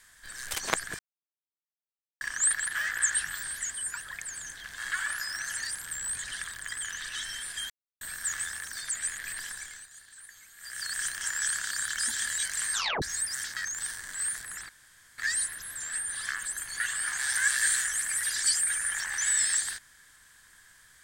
Atlantic Spotted Dolphins off the coast of La Gomera, Canary Islands
A large group of Atlantic Spotted Dolphins (Stenella frontalis) recorded during a whale-watching boat trip off the harbour of Valle Gran Rey on the island of La Gomera, Canary Islands, Spain, 2017-03-11. The first part was recorded with a ZOOM2 recorder from the boat, you can hear the dolpins breathing. Then the recording was switched to an underwater hydrophone so you can hear the sounds the animals make.